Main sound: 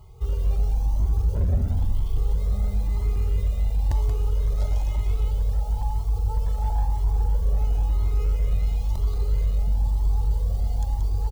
mosquito